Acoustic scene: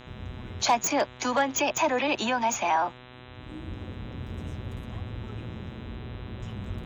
car